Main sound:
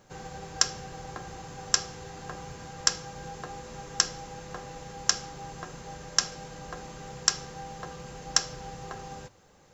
valve